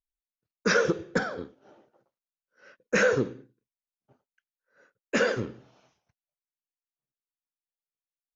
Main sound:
cough